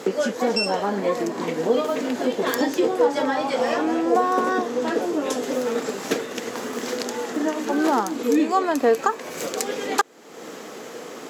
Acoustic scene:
crowded indoor